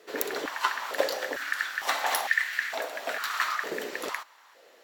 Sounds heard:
footsteps